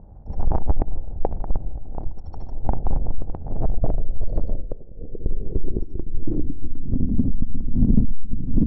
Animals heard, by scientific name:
Boana albomarginata